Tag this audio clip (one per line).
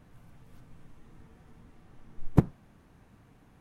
thumps
thud
plop
thump
fall